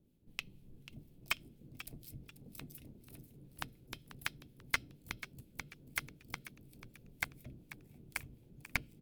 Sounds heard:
domestic sounds and home sounds